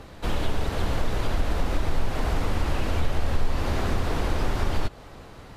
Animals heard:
Black-throated Blue Warbler, Ovenbird